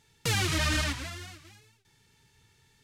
Classic rave noise as made famous in human resource's track "dominator" - commonly referred to as "hoover noises".
Sampled directly from a Roland Juno2.
roland, synth, juno2, samples, hoover